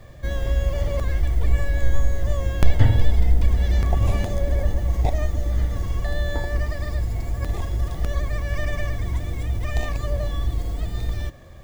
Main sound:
mosquito